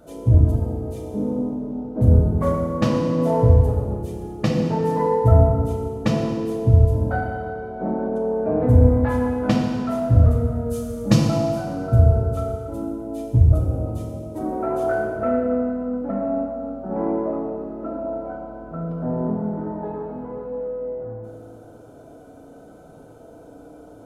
I just need to close my eyes (without voice)
chill, chill-hop, chillhop, fi, hop, jazz, jazz-hop, jazzhop, lo, lo-fi, lofi